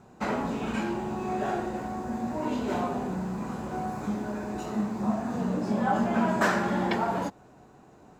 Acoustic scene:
restaurant